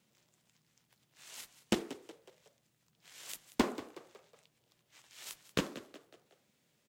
LANDING ON GRASS
This sound I record with Zoom H6. I recorded a landing on the grass